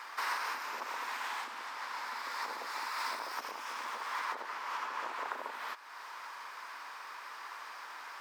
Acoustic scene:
street